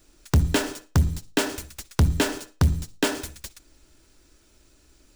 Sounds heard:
drum kit, percussion, musical instrument, music